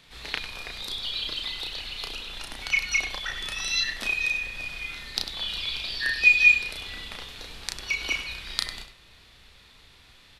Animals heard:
Hawaii Creeper, Iiwi